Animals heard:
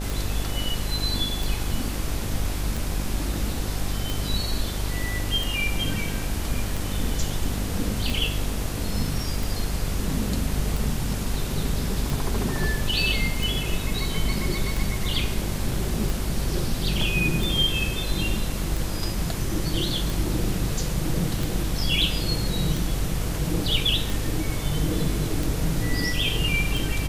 Chestnut-sided Warbler, Hermit Thrush, Pileated Woodpecker, Red-eyed Vireo, Unknown Woodpecker